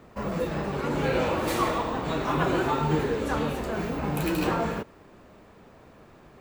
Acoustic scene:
crowded indoor